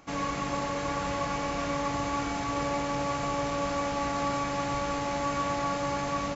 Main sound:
fan